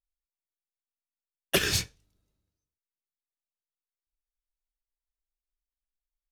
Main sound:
sneeze